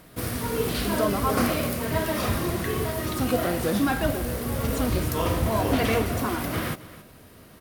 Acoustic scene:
restaurant